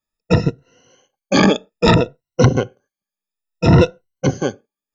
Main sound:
cough